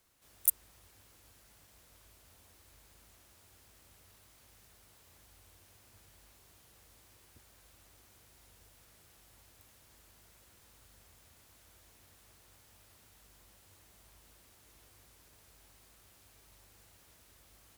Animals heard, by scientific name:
Stenobothrus lineatus